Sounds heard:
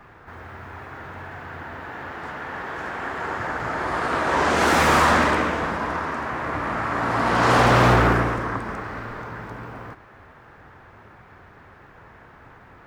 car passing by, car, motor vehicle (road), vehicle